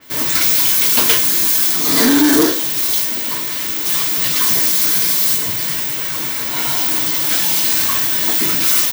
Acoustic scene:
restroom